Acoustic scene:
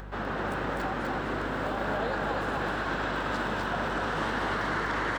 street